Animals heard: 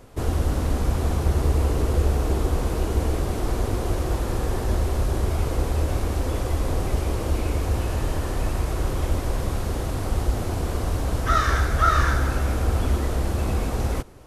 American Crow, Northern Flicker